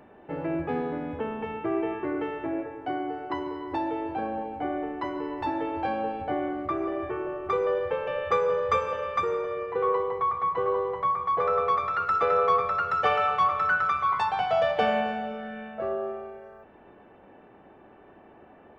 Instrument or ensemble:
solo piano